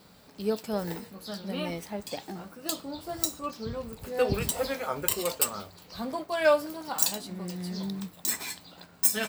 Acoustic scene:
restaurant